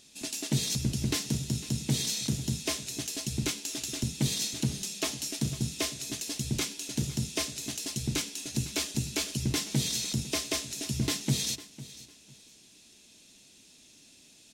rushed mirror.R
amen loop with a lot of crashes just made it quick for a bassline as an example for someone....